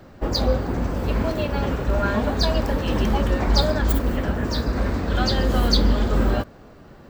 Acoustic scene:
park